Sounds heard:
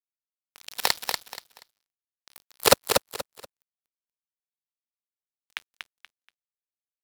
crack